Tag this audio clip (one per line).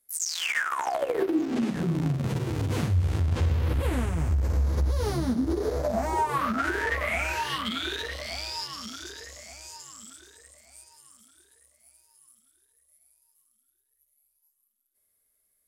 weird
sweep
fx
future
sound-design
soundeffect
synth
freaky
acid
sci-fi
digital
electronic
sfx